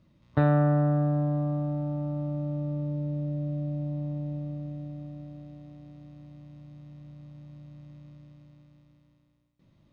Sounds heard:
electric guitar, guitar, plucked string instrument, musical instrument, music